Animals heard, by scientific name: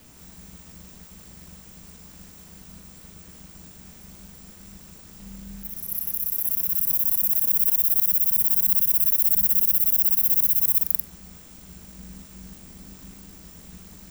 Platycleis escalerai